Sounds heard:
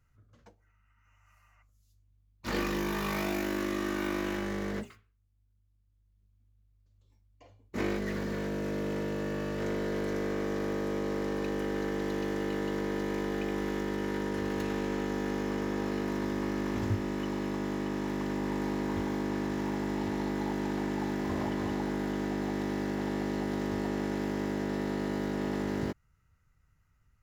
coffee machine